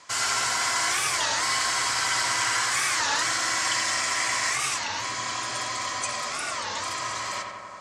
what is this
Flushing toliet
intermediate, sound